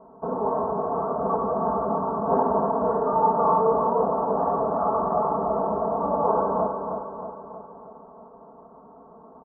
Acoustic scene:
subway station